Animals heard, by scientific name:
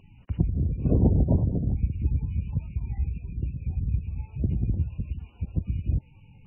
Cicada orni